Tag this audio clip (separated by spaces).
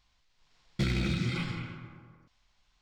beast scary zombie monster growl horror creature spooky